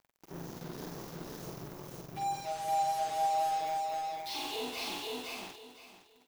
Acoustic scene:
elevator